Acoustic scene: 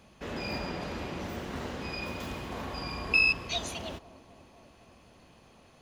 subway station